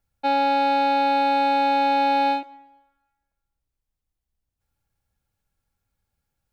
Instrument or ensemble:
accordion